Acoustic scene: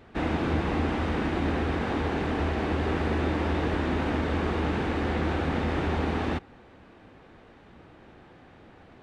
subway